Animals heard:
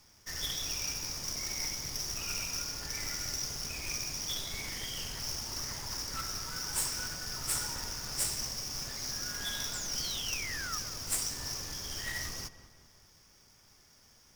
Black-faced Antthrush, Black-spotted Bare-eye, Hauxwell's Thrush, Thrush-like Wren, White-bellied Tody-Tyrant, White-throated Toucan